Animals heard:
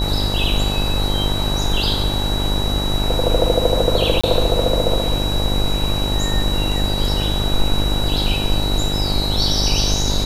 Black-throated Blue Warbler, Hermit Thrush, Ovenbird, Pileated Woodpecker, Red-eyed Vireo